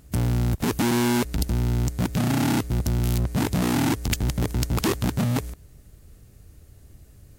A basic glitch rhythm/melody from a circuit bent tape recorder.